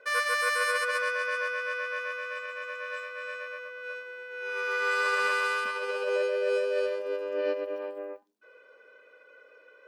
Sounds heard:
harmonica, musical instrument, music